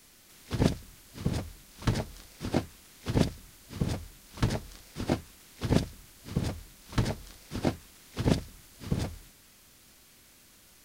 dragon wings
I needed the sound of a flying horse (!) and created this noise using a loop from a recording of me flapping a bath towel slowly.
dragon, flapping, flight, dinosaur, harry-potter, flying, fantasy, wings